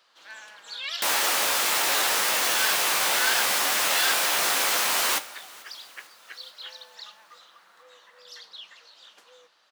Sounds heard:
fowl, livestock and farm animals and working animals, animal